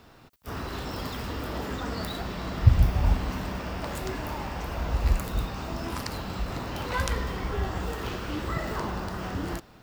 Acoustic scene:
residential area